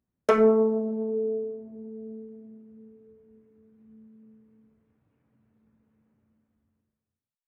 single string plucked medium-loud with finger, allowed to decay. this is string 13 of 23, pitch A3 (220 Hz).
guzheng, acoustic, flickr, zither, string, zheng, koto, pluck, kayagum, kayageum